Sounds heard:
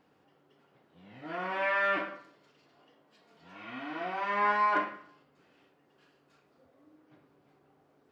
livestock and farm animals and working animals, animal